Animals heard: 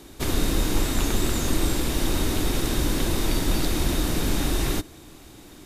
Black-and-white Warbler